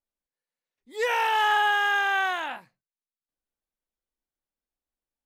YEAH! - Warcry, British Male
A British military character shouting triumphantly in battle.
Perfect for a young warrior, hardened fighter, a fierce knight, or even someone in a crowd of people.